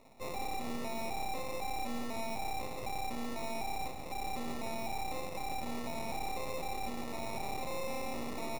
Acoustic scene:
cafe